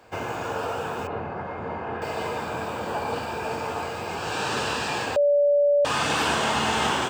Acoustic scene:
residential area